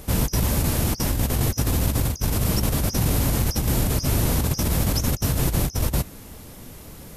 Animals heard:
White-crowned Sparrow